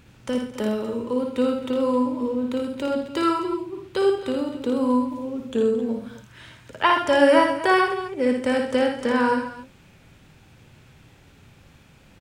feminine voice freestyle scatting melody
female, girl, scat, singing, vocal, woman, human, melody, voice, sing, beat